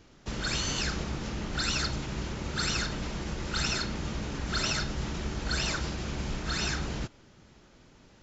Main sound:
slide rail